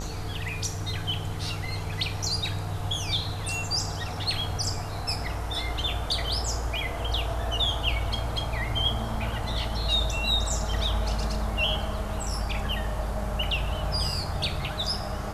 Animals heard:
Gray Catbird